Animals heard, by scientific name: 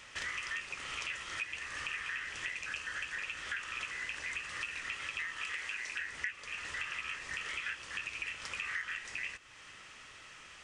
Boana bischoffi, Scinax perereca, Sphaenorhynchus surdus